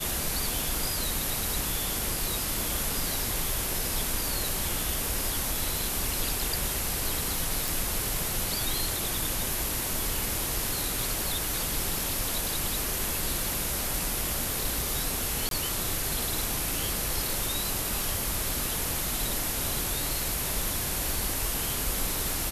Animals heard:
Eurasian Skylark, Hawaii Amakihi